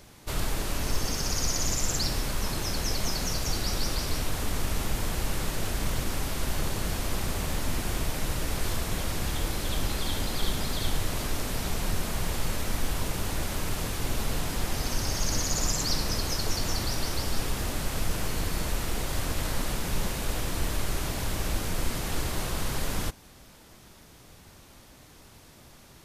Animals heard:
Nashville Warbler, Northern Parula, Ovenbird